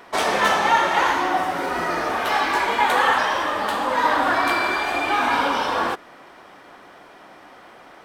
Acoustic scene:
crowded indoor